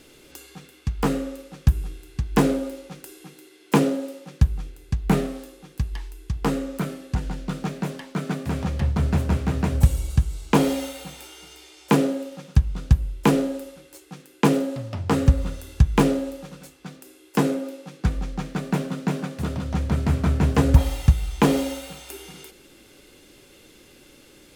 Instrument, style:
drum kit, rock